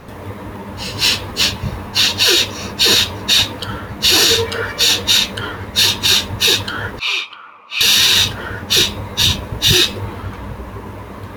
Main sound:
sniff